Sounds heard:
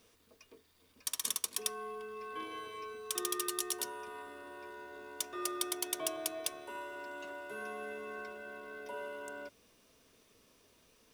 tick-tock, clock, mechanisms